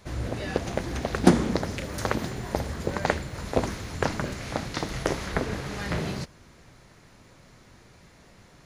20080303 Venice walkthrough2
During the walk one first hears people laughing, next, me walking through the streets of Venice, other people passing by, a mobile phone ringing, and finally an old woman saying 'grazie' for I let her pass the narrow street : ).
binaural, city, field, footsteps, recording, venice, walkthrough